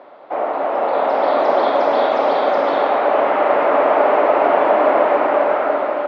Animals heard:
Ovenbird